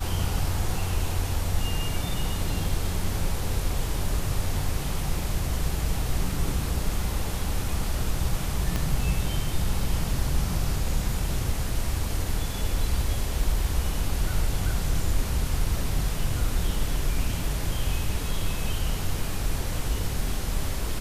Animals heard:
American Crow, Hermit Thrush, Scarlet Tanager